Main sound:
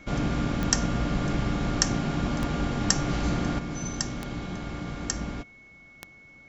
valve